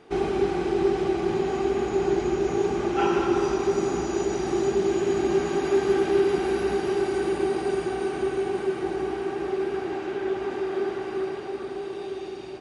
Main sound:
train